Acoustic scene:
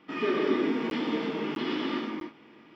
park